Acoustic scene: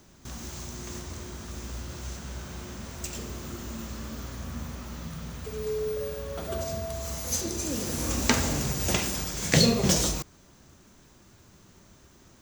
elevator